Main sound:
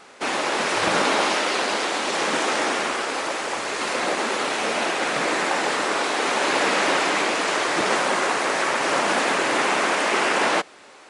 waves